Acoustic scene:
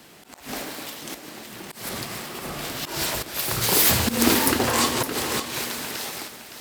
elevator